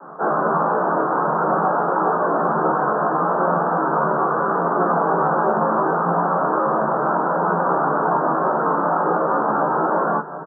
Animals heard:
Black-throated Green Warbler, Ovenbird